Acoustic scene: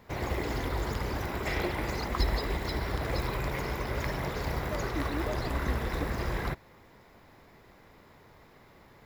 park